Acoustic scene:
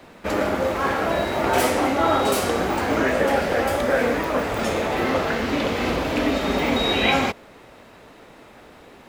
subway station